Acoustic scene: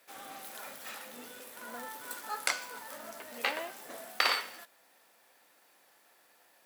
restaurant